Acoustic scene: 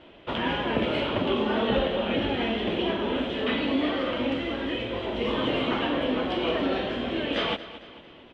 crowded indoor